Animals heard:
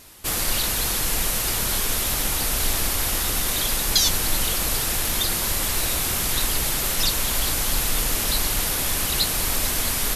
Hawaii Amakihi, House Finch